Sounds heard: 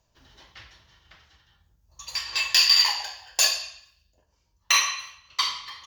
cutlery dishes